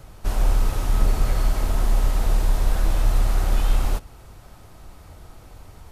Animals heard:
Red-breasted Nuthatch